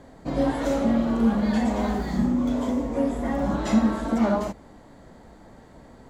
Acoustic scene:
crowded indoor